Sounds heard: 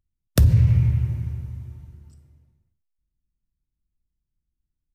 thump and thud